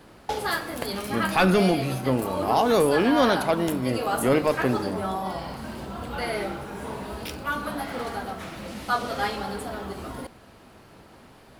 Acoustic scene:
cafe